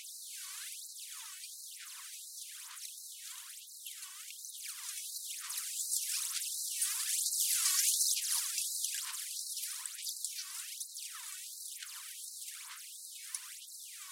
Dry Leafy Gusts
Gentle gusts of wind playing through a yew tree and surrounding dry oak leaves. This is a low-tech mono recording using an electret mike plugged into a laptop. Still, the dry leaves and twigs have chime-like charm.
ambiance, field-recording, leaves, loopable, tree, twigs, wind